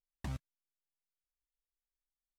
Synth Bass 029
A collection of Samples, sampled from the Nord Lead.